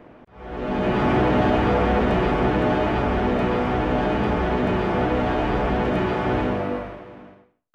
Weird String SFX
A weird nice little string I've made using synthesis.
One-Shot, Synthesis, String